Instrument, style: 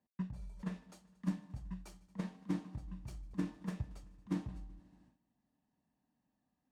drum kit, funk